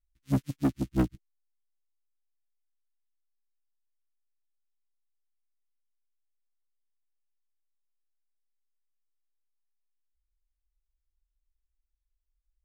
bass resample 3
crazy bass sounds for music production
bass, resampling, sound-design, wobble